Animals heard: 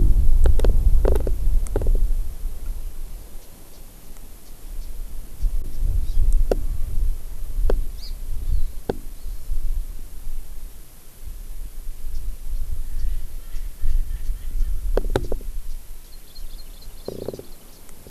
Hawaii Amakihi, Japanese Bush Warbler